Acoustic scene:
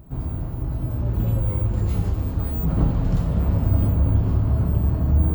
bus